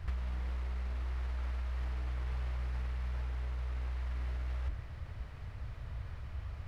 A fan blowing, set to the highest setting. There's a strong low end presence, interestingly. The recording was made from behind the fan so the air wouldn't blow into the mic directly.